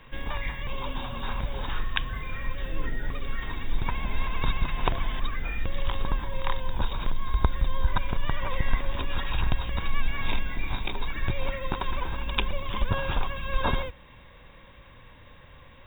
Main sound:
mosquito